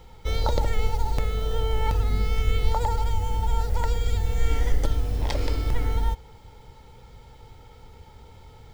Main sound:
mosquito